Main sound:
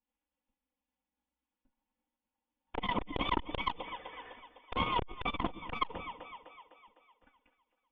cough